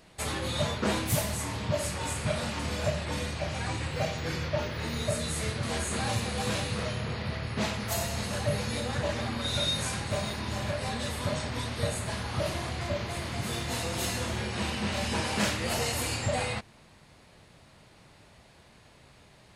street music
Grabación de músicos urbanos realizada al pasar por calle concurrida de Coatepec, Veracruz, México. / Recording of urban musicians performed as i pass through the busy street of Coatepec, Veracruz, Mexico.
marimba, urban-ambiance, street-sound, urban-mix-sounds, street-music, mexico, musicians